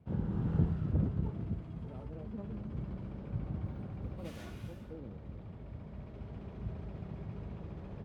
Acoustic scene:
street